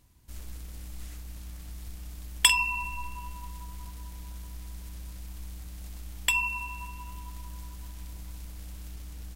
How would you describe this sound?
The clinking of two empty crystal wine glasses. Recorded with a cheap Labtec LVA-8450 headset. Mono, unprocessed.
glass, indoor, ping, unprocessed